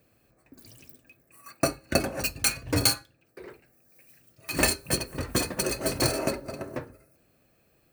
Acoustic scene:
kitchen